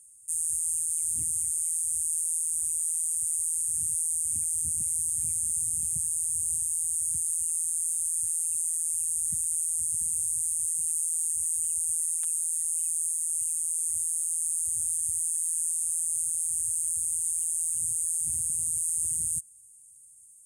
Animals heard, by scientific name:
Diceroprocta eugraphica